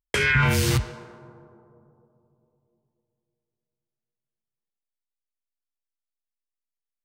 Lazer Pluck 3
Lazer sound synthesized using a short transient sample and filtered delay feedback, distortion, and a touch of reverb.
alien, beam, buzz, Laser, Lazer, monster, sci-fi, spaceship, synth, synthesizer, zap